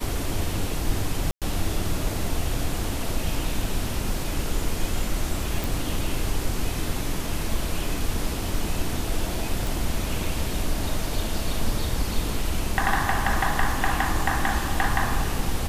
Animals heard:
Ovenbird, Red-eyed Vireo, Yellow-bellied Sapsucker